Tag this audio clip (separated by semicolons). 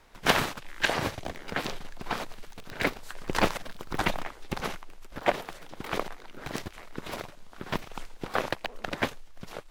crunch; field-recording; foley; footsteps; ice; nature; snow; snowshoes; winter